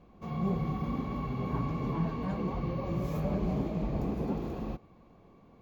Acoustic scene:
subway